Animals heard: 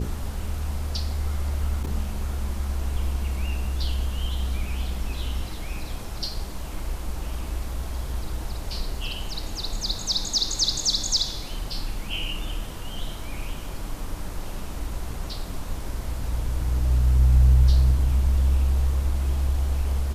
Ovenbird, Scarlet Tanager